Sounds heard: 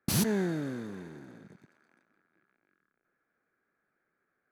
tools